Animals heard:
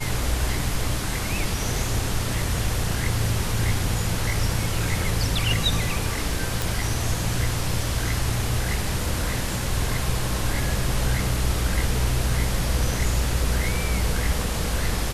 Buff-throated Saltator, Dusky-capped Flycatcher